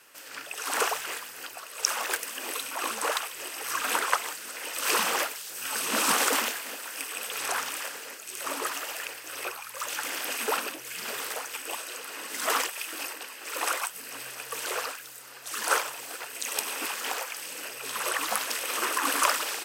seashore egypt - finepebbles
beach, egypt, seashore